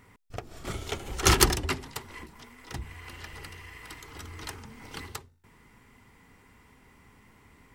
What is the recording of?
video recorder load cassette 01
Sound of a videocassette loaded in a videorecorder.
Recorded with the Fostex FR2-LE and the Rode NTG-3.
videorecorder, videocassette, recorder, insert, cassette, video, load, tape